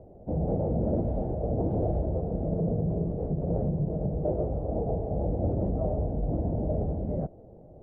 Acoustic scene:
subway